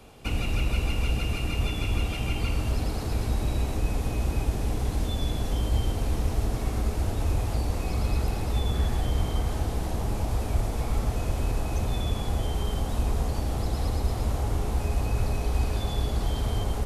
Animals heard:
Black-capped Chickadee, Northern Flicker